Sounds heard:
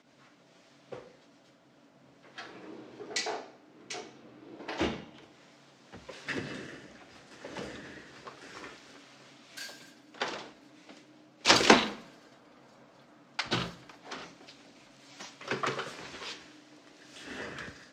wardrobe drawer open close, window open close